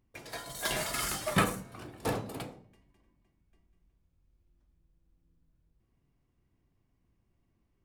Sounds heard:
dishes and pots and pans, domestic sounds and home sounds